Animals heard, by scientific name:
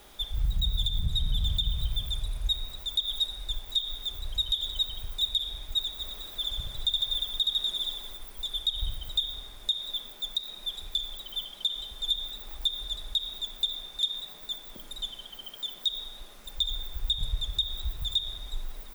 Eugryllodes escalerae